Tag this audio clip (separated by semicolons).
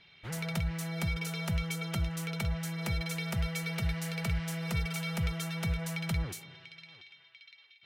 bgm; fast; intro; music; theme